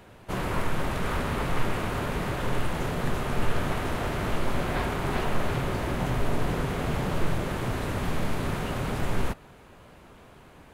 Recorded a stormy night in winter
Mic: Zoom H4n Internal Mic
ambiance, ambience, ambient, atmosphere, field-recording, forest, gale, nature, night, rain, spooky, squall, storm, Stormy, tempest, thunder, thunderstorm, trees, turbulence, weather, wind